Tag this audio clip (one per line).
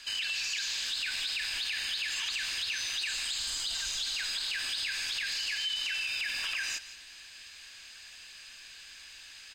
crickets
morning
water